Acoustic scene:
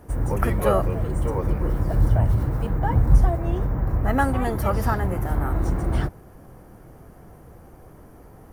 car